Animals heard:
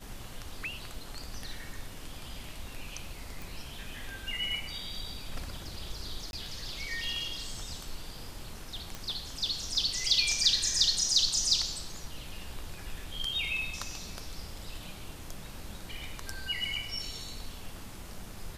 Magnolia Warbler, Ovenbird, Unknown, Wood Thrush